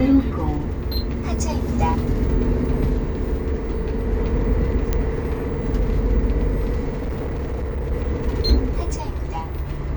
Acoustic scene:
bus